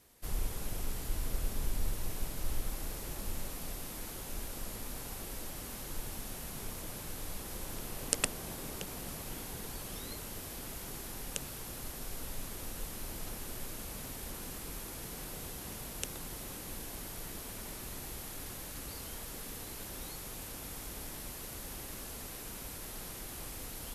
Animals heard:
Hawaii Amakihi